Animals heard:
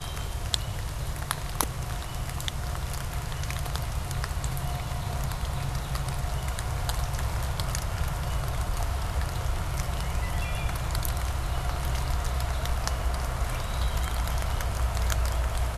Northern Cardinal, Wood Thrush